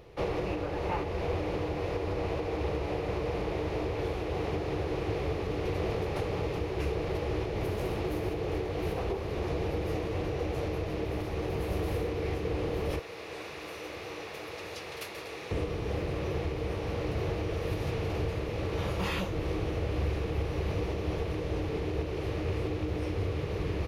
taking the train to Sitges
hum, inside, train